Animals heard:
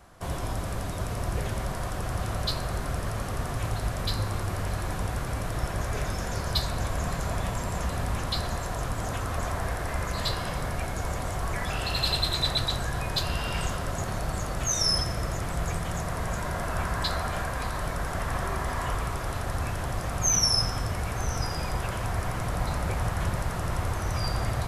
Red-winged Blackbird